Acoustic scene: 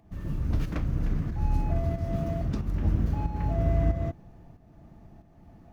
bus